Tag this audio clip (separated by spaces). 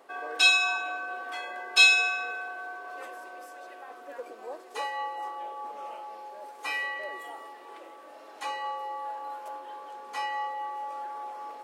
astronomical clock bells noon chime